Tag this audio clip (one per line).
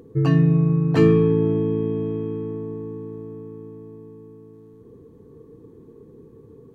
beginning
intro
tannoy